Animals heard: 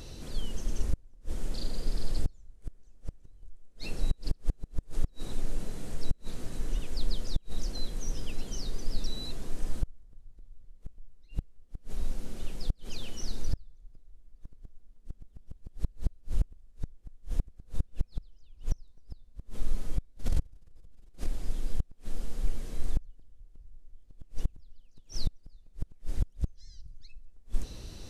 Hawaii Amakihi, House Finch, Warbling White-eye